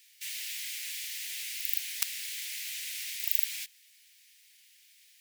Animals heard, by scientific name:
Poecilimon tessellatus